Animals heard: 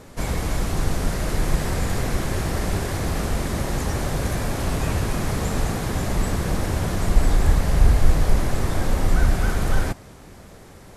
American Crow, White-breasted Nuthatch